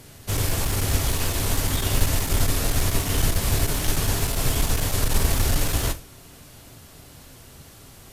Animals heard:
Red-eyed Vireo